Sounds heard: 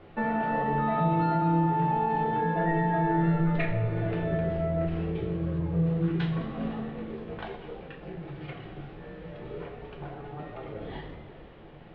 musical instrument, music